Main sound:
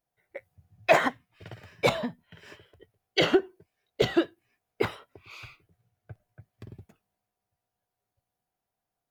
cough